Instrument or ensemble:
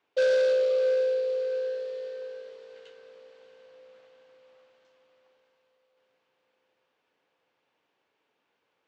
mbira mavembe (gandanga)